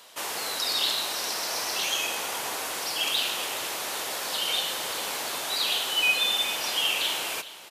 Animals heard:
Black-throated Blue Warbler, Red-eyed Vireo, Wood Thrush